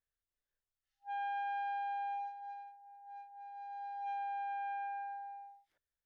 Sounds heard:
wind instrument and woodwind instrument, musical instrument, music